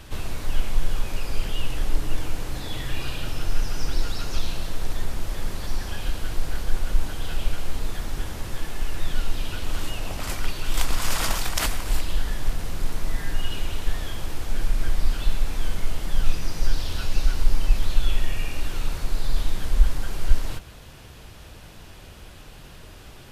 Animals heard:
Chestnut-sided Warbler, Mallard, Red-eyed Vireo